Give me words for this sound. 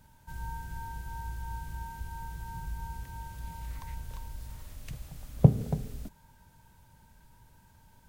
180820 Boxing bell, various rings dings pulses close distant, Soulpepper TORONTO
Various rings and dings from boxing bell.
ring, ding, bell, boxing